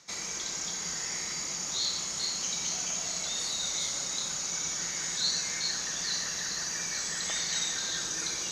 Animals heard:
Buff-throated Woodcreeper, Hauxwell's Thrush, Piratic Flycatcher